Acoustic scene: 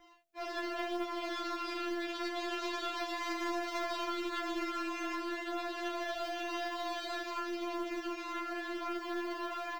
street